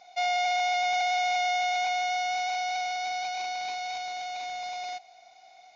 circuit bending baby radio fm